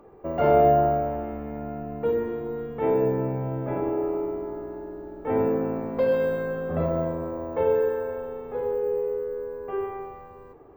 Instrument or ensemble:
solo piano